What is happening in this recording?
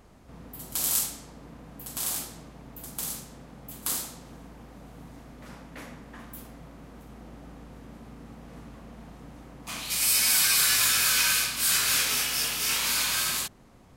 Recorded with a Tascam DR-05. Some really kewl welding sounds.